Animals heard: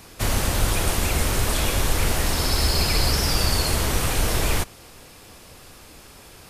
Orange-crowned Warbler